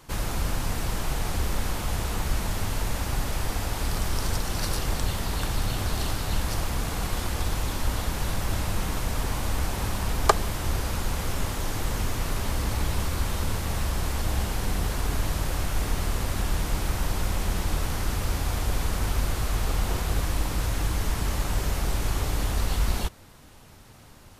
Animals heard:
Ovenbird